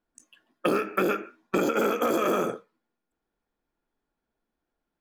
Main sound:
throat clearing